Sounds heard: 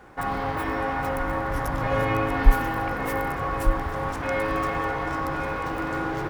walk and footsteps